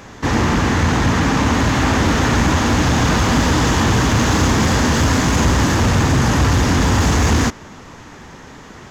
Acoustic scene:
subway station